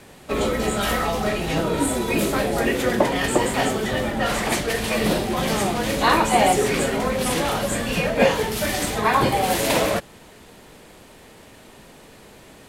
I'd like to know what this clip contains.
Fast Food restaurant2
Inside a American fast-food restaurant from seating area.
atmospheric, people, atmos, ambiance, restaurant, white-noise, background-sound, inside, field-recording, general-noise, background, soundscape, ambient, ambience, urban, fast-food, atmo, walla, atmosphere